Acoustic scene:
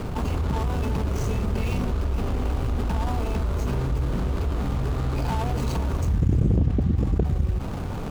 car